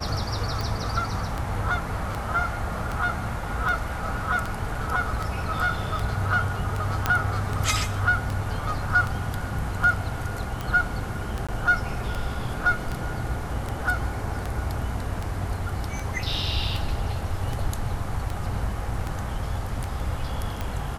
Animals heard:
American Goldfinch, Canada Goose, Common Grackle, Red-winged Blackbird, Swamp Sparrow